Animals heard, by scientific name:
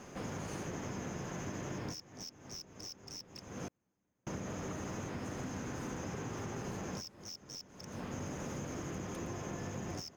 Eumodicogryllus bordigalensis